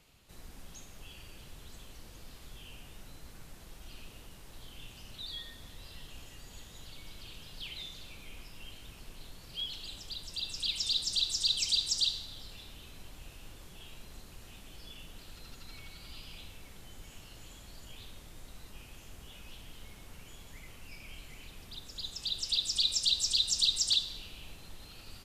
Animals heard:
Black-capped Chickadee, Black-throated Blue Warbler, Blue-headed Vireo, Eastern Wood pewee, Hermit Thrush, Ovenbird, Red-eyed Vireo, Rose-breasted Grosbeak, Scarlet Tanager